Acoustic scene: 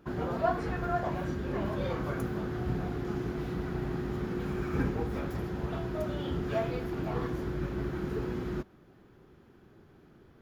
subway